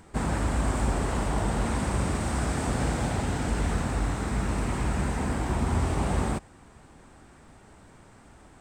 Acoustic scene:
street